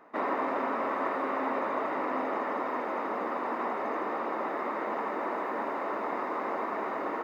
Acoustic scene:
street